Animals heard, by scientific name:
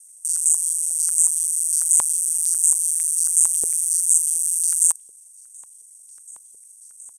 Diceroprocta eugraphica